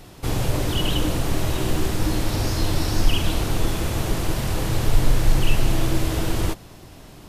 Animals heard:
Common Yellowthroat, Red-eyed Vireo